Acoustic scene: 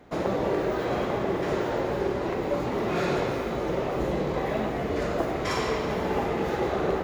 restaurant